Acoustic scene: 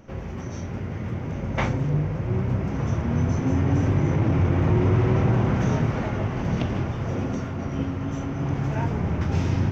bus